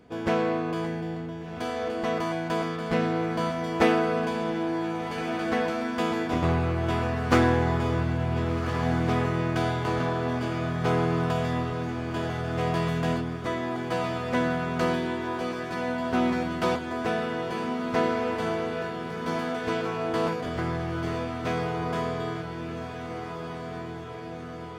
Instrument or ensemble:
acoustic guitar